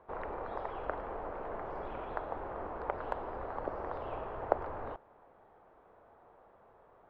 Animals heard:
Black-throated Green Warbler, Red-eyed Vireo